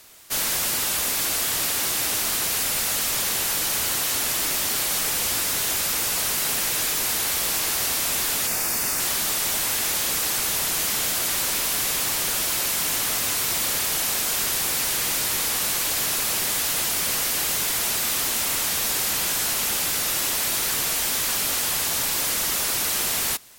Raw Data 8
Various computer programs, images and dll/exe files opened as Raw Data in Audacity.